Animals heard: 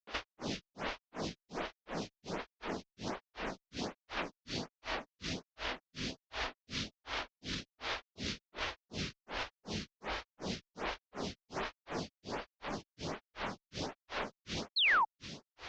Black-throated Green Warbler, Ovenbird